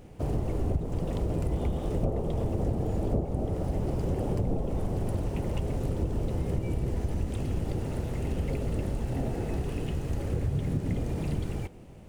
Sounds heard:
thunder, thunderstorm